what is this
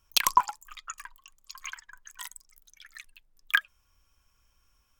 Water gently being poured into a mug
aqua, bottle, filling, fluid, Liquid, pour, pouring, splash, stream, trickle, water